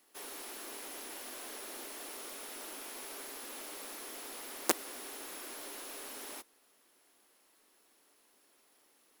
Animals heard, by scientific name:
Poecilimon zwicki